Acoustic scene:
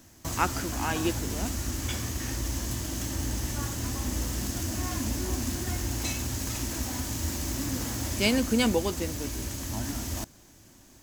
restaurant